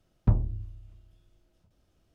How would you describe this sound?
One mic was on-axis and the other was off. The samples are in stereo only as to allow for more control in tone and editing.
bd, kick, drum, bass-drum, deep